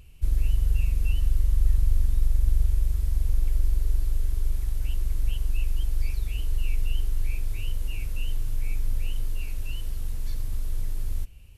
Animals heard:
Hawaii Amakihi, Red-billed Leiothrix